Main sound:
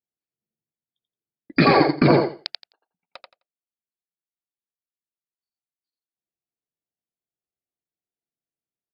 cough